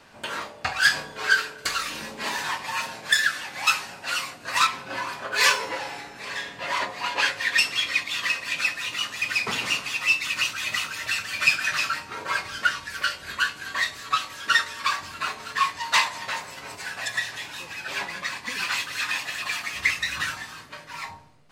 Filing Hand Aluminium 8mm thk 1
Hand filing 8mm thick aluminium panel
metal, Metallic, Factory, field-recording